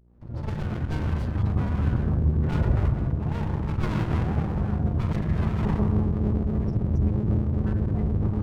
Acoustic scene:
car